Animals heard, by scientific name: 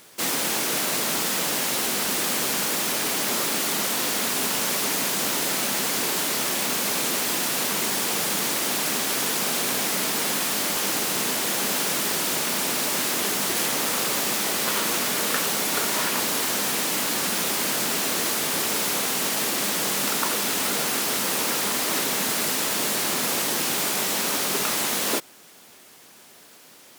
Chorthippus mollis